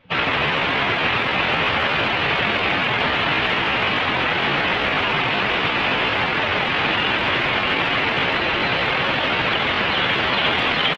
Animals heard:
Ovenbird